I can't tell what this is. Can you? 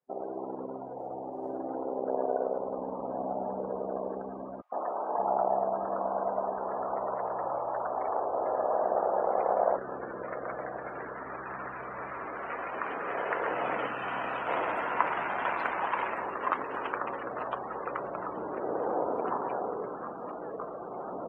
One helicopter flies over the street in the city.
Recorded at 2012-11-01.
city, helicopter, street, town, noise